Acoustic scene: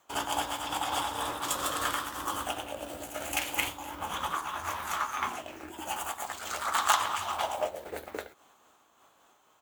restroom